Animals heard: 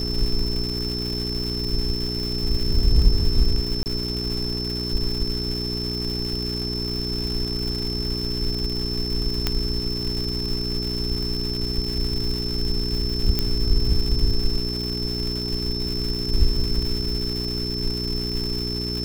Hawaii Amakihi